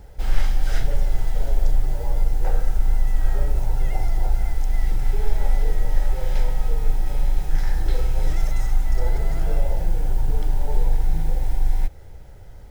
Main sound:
mosquito